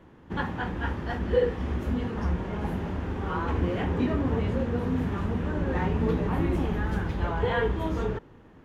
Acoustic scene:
restaurant